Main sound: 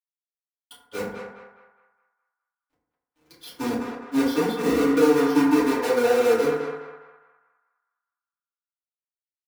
cough